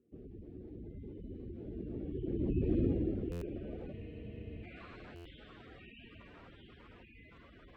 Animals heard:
Scarlet Tanager, Wood Thrush